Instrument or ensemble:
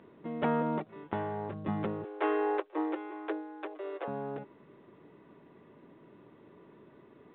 acoustic guitar